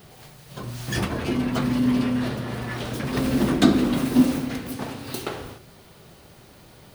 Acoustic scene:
elevator